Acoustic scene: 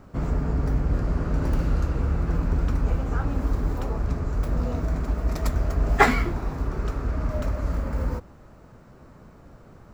bus